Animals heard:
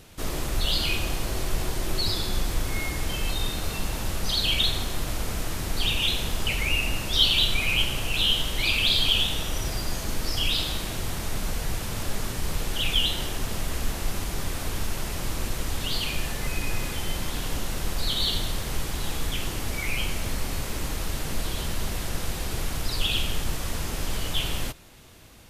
Black-throated Green Warbler, Hermit Thrush, Red-eyed Vireo, Scarlet Tanager